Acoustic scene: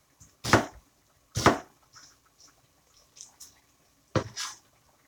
kitchen